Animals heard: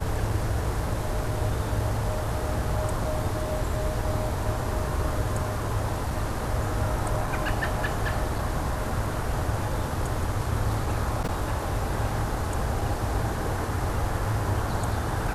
American Robin